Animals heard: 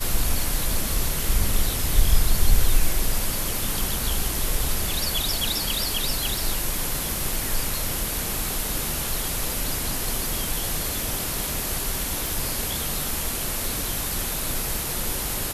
Eurasian Skylark, Hawaii Amakihi